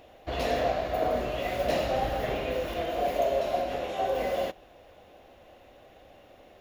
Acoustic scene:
subway station